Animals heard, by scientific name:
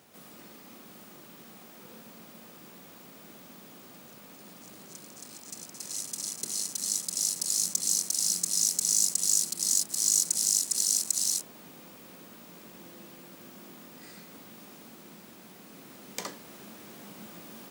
Chorthippus mollis